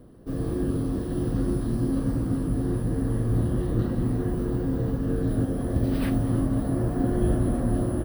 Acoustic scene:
elevator